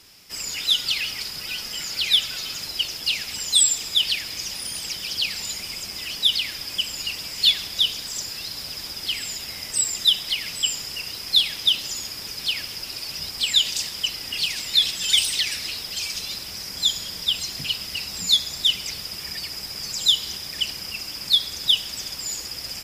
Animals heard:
Black-backed Puffback, Scarlet-chested Sunbird, Southern Black-Flycatcher